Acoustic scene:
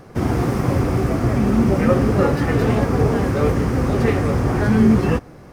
subway